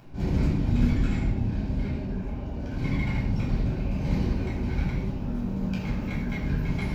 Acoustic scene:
bus